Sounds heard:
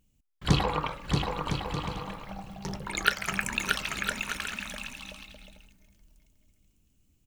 bathtub (filling or washing), water, domestic sounds and home sounds